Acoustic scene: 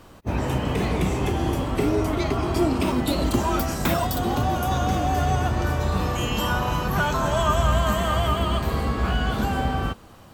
street